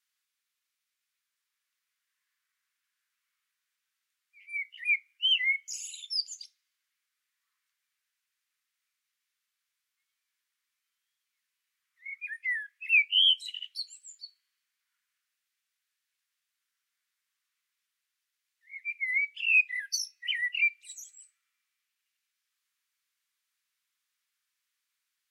I heard a blackbird in our garden.
I sneaked in to get the sound recorder and microphone and
tried to get me close to the bird without scaring it off.
And here is the recording.
Eqipments used
Microphone 1 Sennheiser shotgun MKE 600 Rycote Classic-softie windscreen
birdsong, soundscape, chirp, birds, tweet, bushen, zoom, nature, blackbird, bird, field-recording, spring, chirps, garden, summar, whistling, birdfeed, bird-song, whistle